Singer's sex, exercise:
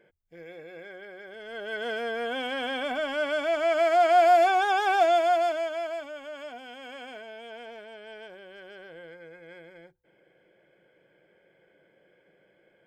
male, scales